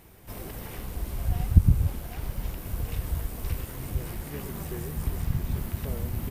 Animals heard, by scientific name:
Roeseliana roeselii